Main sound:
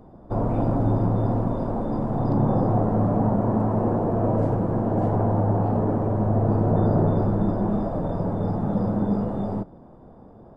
helicopter